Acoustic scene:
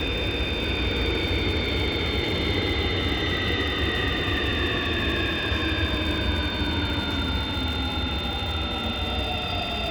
subway station